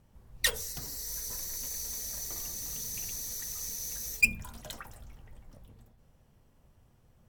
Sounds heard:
sink (filling or washing), water, domestic sounds and home sounds